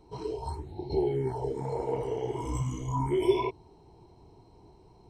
A creepy and gutural monster Scream...